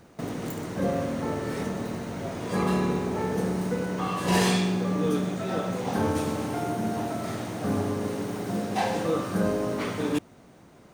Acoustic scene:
cafe